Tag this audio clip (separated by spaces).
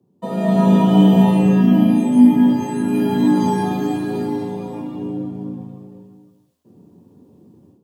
ambient artificial evolving pad soundscape space